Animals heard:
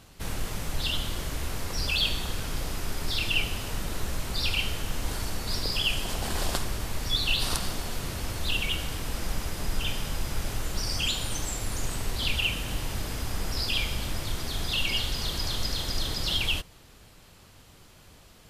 Blackburnian Warbler, Dark-eyed Junco, Ovenbird, Red-eyed Vireo